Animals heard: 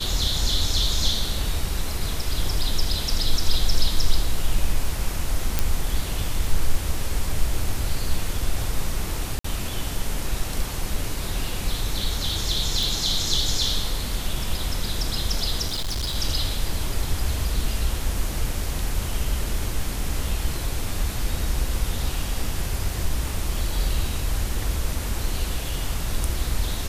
Ovenbird, Red-eyed Vireo